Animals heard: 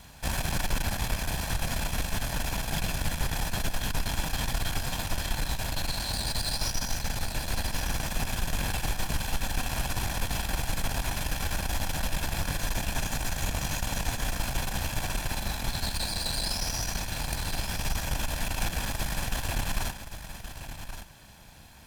Black-and-white Warbler, Black-throated Blue Warbler, Ovenbird